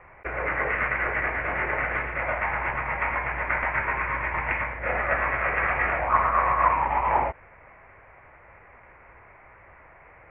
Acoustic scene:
restroom